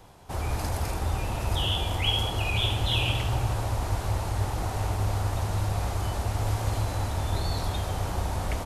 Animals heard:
Eastern Wood-Pewee, Scarlet Tanager